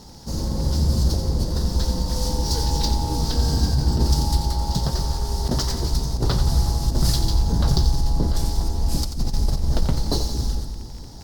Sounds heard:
squeak, walk and footsteps, chatter, sliding door, hiss, train, rail transport, vehicle, human group actions, door, domestic sounds and home sounds